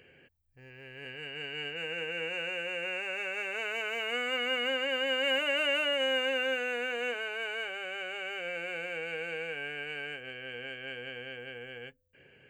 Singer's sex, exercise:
male, scales